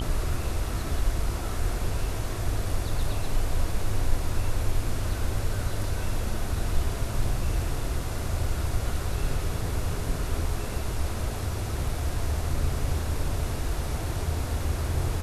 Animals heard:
American Crow, American Goldfinch